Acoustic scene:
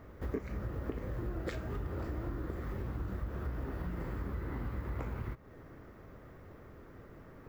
residential area